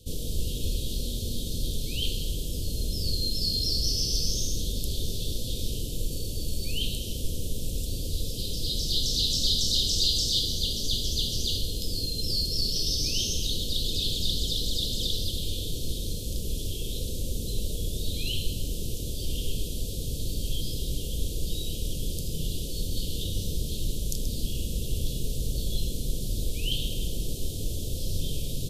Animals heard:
Black-throated Blue Warbler, Black-throated Green Warbler, Eastern Wood pewee, Great Crested Flycatcher, Ovenbird, Red-eyed Vireo